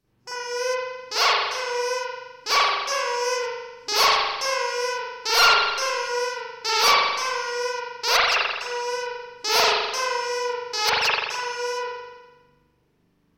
Squeaky Toy 10
Made by squeezing a squeaky toy
sound-effect, garcia, sac